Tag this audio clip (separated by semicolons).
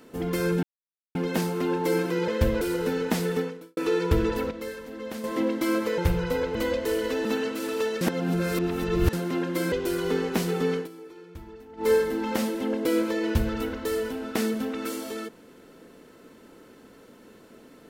gaming; videogame; video-game; Thoughtful; Philosophical; gamedeveloping; indiegamedev; gamedev; videogames; music; music-loop; games; sfx; Puzzle; loop; indiedev; game